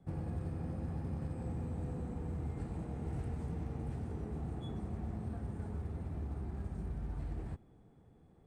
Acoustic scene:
bus